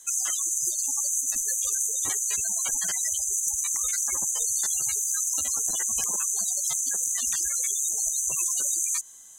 Radio Scanning Channels 1
Scanning channels on a household radio
Fm, Radio, Am, Scanning